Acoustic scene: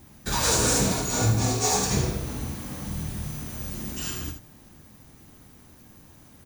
elevator